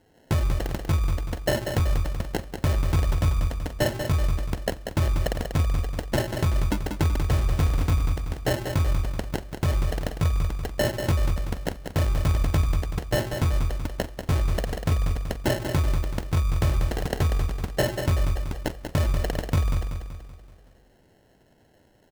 Jump da joint drumloop
A hiphop loop with a lot of swing in it.
drums, groove, hiphop, oriental, rnb